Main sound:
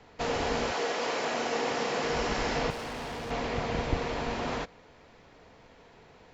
fan